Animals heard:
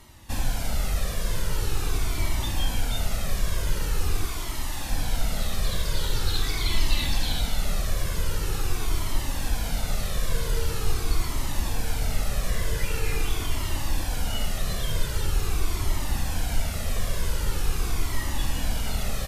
Hermit Thrush, Ovenbird, Swainson's Thrush